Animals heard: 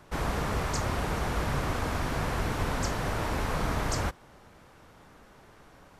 unidentified bird